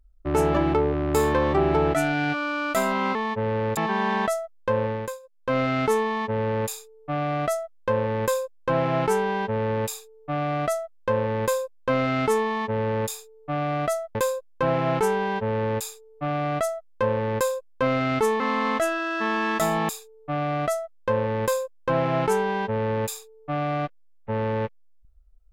Game music Time of action
adventure, ambience, ambient, atmosphere, background, calm, game, loop, melody, music, relaxing, retro, soundtrack